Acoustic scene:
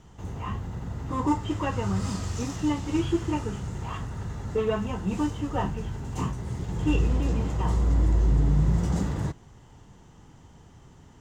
bus